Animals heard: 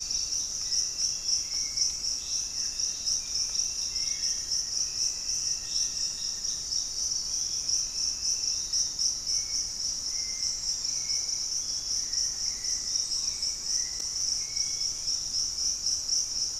Black-faced Antthrush, Golden-crowned Spadebill, Gray Antwren, Hauxwell's Thrush, Piratic Flycatcher